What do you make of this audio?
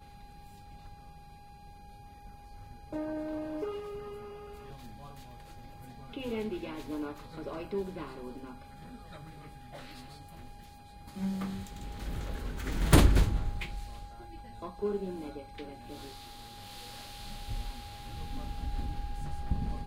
80 BI BUDAPEST Metro ride Nepliget to Centre 170120-202150
Recording of a two stations on a ride from Nepliget towards city centre in Budapest, Hungary.
Binaural recording made with Soundman and Zoom H2n